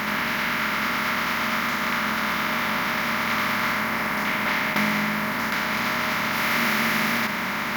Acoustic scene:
restroom